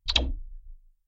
Sounds like a cartoonish TV turning off. Anyway some click noise processed with Vocoder. The click was accidentally recorded with a headset mic.
cartoonish, electric, noise, television, turn-off, tv